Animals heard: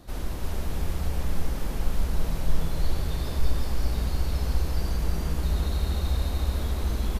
Winter Wren